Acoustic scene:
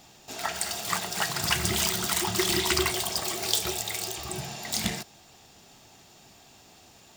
restroom